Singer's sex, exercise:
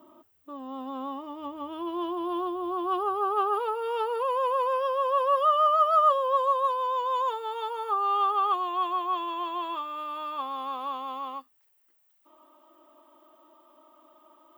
female, scales